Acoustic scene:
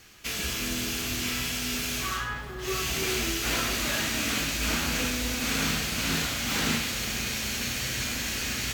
cafe